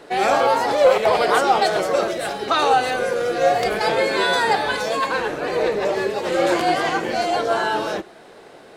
Brouhaha bistrot français / Hubbub French bar
Rires - discussions bruyantes - phrases en français
Laughter - noisy discussions - sentences in french
Enregistré avec un zoom H2, il ne s'agit pas vraiment d'un bar mais d'une dizaine de comédiens. Registered with a zoom H2, it is not really real people in a bar but about ten comedians.